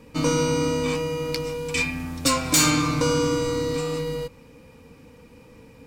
Well known song containing both tragedy and joyce, which later is accented by the only string that is tuned.